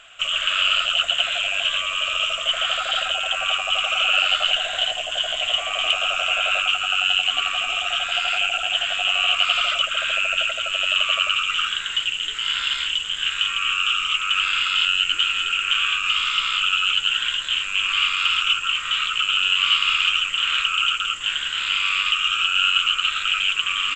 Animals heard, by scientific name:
Dendropsophus nahdereri, Leptodactylus latrans, Rhinella icterica, Scinax perereca, Sphaenorhynchus surdus